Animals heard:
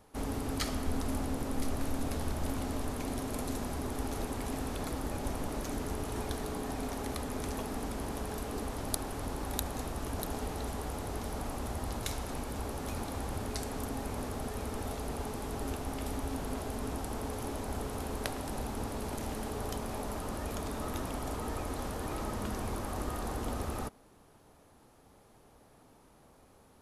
Canada Goose